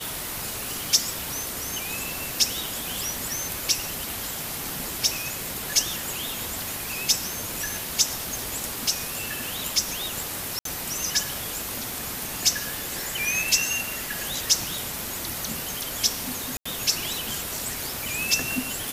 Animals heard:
African Gray Flycatcher, Blue-naped Mousebird, Green-winged Pytilia, Red-backed Scrub-Robin